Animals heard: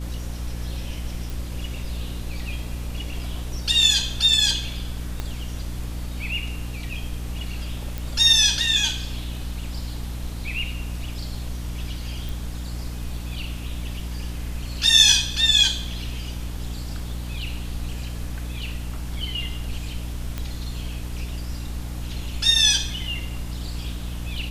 American Robin, Blue Jay, Red-eyed Vireo